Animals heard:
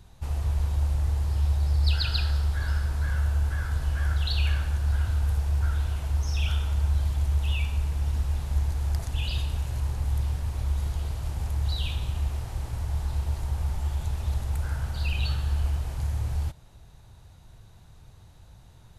American Crow, Red-eyed Vireo